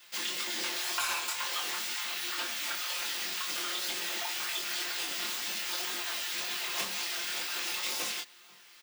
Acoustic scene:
kitchen